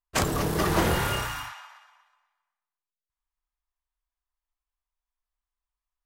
UI, Mechanical, Turning-On, 04, FX
An artificially designed user interface sound with a mechanical aesthetic from my "UI Mechanical" sound library. It was created from various combinations of switches, levers, buttons, machines, printers and other mechanical tools.
An example of how you might credit is by putting this in the description/credits:
And for more awesome sounds, do please check out the full library or SFX store.
The sound was recorded using a "Zoom H6 (XY) recorder" and created in Cubase in January 2019.